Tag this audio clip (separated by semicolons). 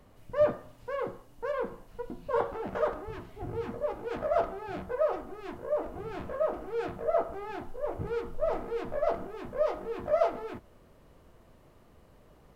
glass; skin; squeak; squeaking; wet; wipe; wiping